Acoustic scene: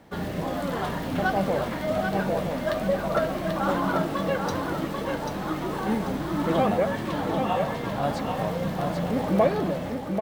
restaurant